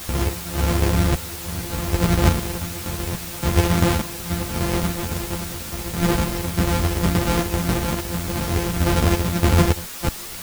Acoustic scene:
car